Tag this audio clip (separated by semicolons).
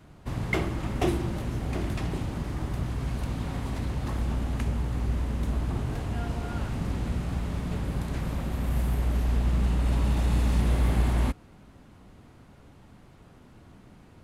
Point; Field-Recording; University; Park; Koontz; Elaine